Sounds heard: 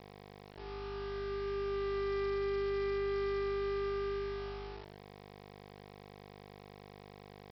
wind instrument and woodwind instrument, musical instrument, music